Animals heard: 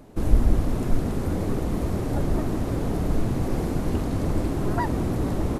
Canada Goose